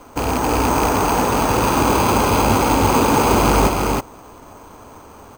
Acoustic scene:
street